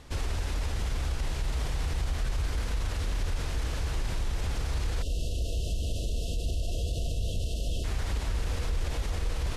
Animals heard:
Erckel's Francolin